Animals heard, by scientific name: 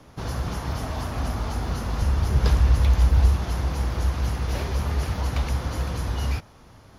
Cryptotympana takasagona